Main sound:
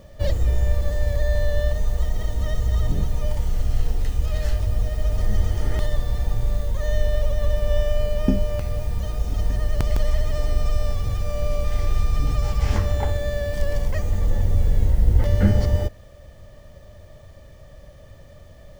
mosquito